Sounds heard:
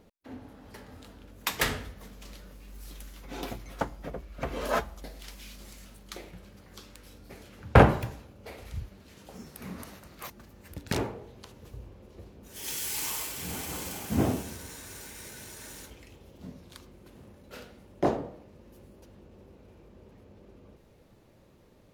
cutlery dishes, door open close, footsteps, running water, wardrobe drawer open close